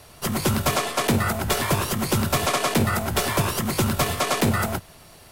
Hardbass
Hardstyle
Loops
140 BPM